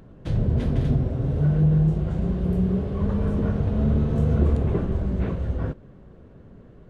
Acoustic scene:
bus